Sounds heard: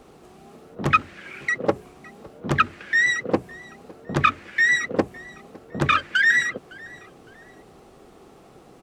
car, motor vehicle (road), vehicle